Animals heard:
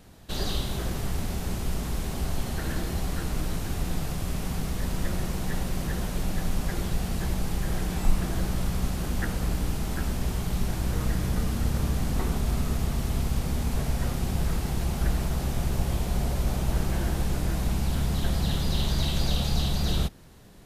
Ovenbird, Red-winged Blackbird